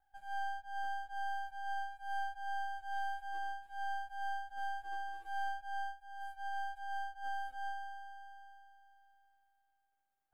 Ringing sound from crystal glass. Tune: G
Crystal wineglass filled a bit with water. Moving the finger around the top for making the special noice. Use a ZOOM H1 for recording.
sampler, abstract, fieldrecording